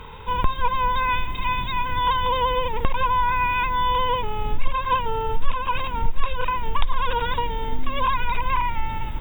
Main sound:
mosquito